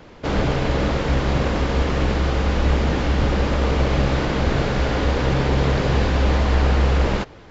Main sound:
fan